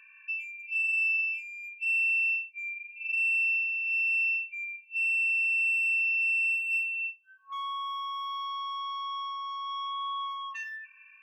Hearing Aid type feedback generated by a small Radio Shack amp & speaker and a cheap mic.
Recorded for use in the play "House of Blue Leaves" by John Guare.